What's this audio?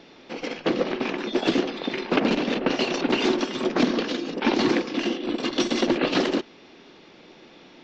Breaking done with parts taken from broken radios and other electronics, c-casette recording from 1985, explosion at end, done with aforementioned breaking and by using thunder sound as a explosion. Used audacity noise removal to remove noise.
artificial, breaking, smashing